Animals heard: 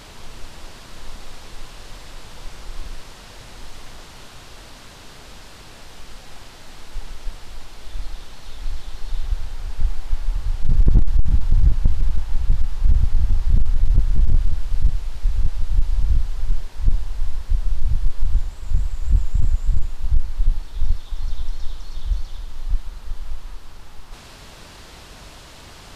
Black-and-white Warbler, Ovenbird